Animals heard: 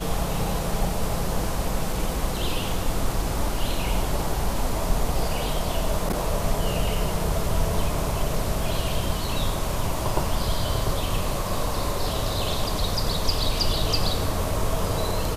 Ovenbird, Red-eyed Vireo